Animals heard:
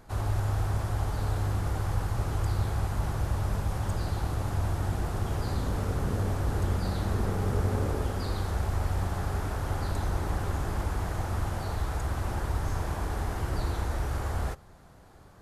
American Goldfinch